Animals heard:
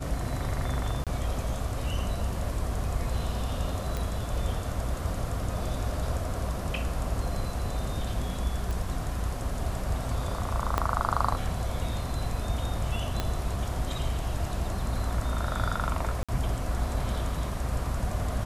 Black-capped Chickadee, Common Grackle